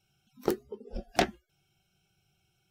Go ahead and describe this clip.
open tupperware
opening a tupperware
container, open, Tupperware